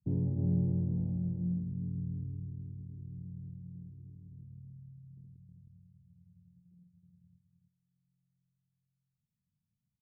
metallic effects using a bench vise fixed sawblade and some tools to hit, bend, manipulate.